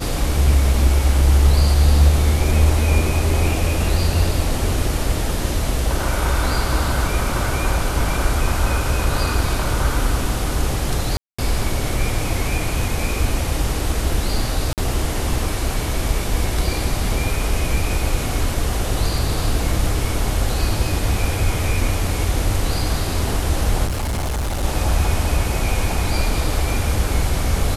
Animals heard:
Tufted Titmouse, Yellow-bellied Sapsucker